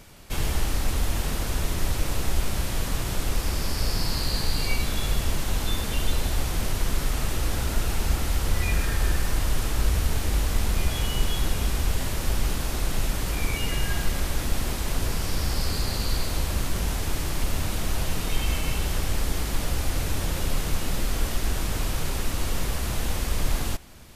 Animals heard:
Hermit Thrush, Pine Warbler, Wood Thrush